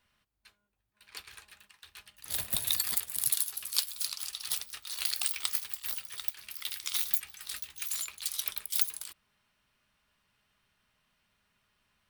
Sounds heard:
keyboard typing, keychain, phone ringing